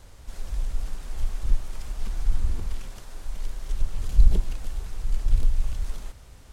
Recorded near Pattaya beach far away from Pattaya City with a cheap condenser conference microphone.
Beach, Nature, Trees, Waves, Wind